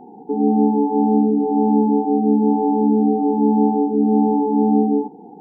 Imperfect Loops 11 (pythagorean tuning)
Cool Loop made with our BeeOne software.
For Attributon use: "made with HSE BeeOne"
Request more specific loops (PM or e-mail)
ambient, electronic, experimental, loop, pythagorean, sweet